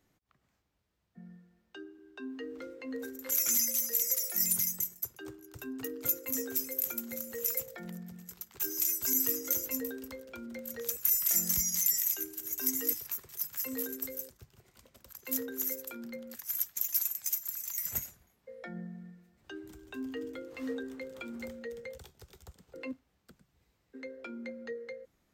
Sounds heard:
keyboard typing, keychain, phone ringing